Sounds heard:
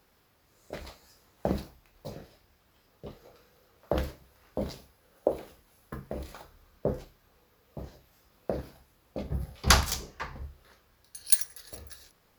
door open close, footsteps, keychain